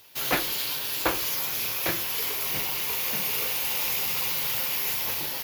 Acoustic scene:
restroom